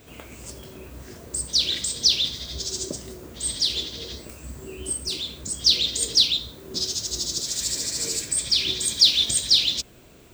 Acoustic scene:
park